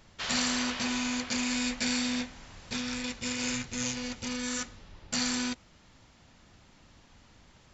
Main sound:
slide rail